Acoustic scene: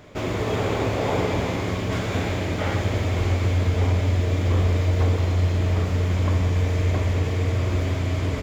subway station